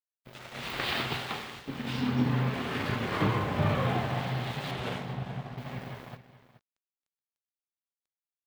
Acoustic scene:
elevator